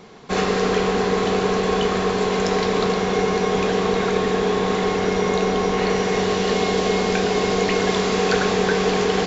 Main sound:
pump